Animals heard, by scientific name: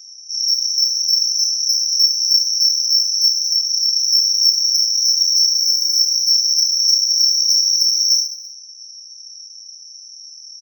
Cyrtoxipha columbiana